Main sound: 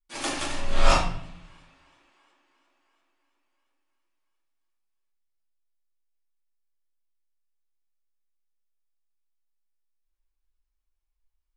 drums